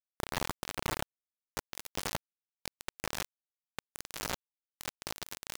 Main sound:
valve